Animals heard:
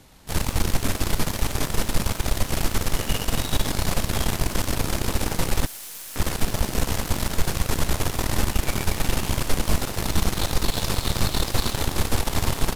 Hermit Thrush, Ovenbird